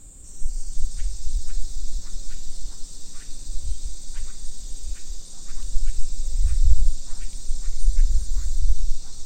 weird bird
an unidentified bird squacking with ambient crickets. field recording from rural wisconsin
field-recording, crickets, nature, bird, birds